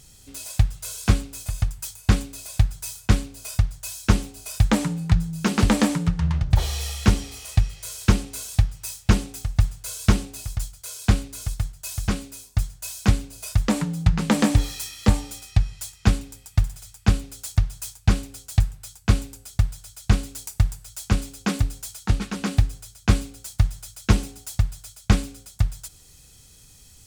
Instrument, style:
drum kit, dance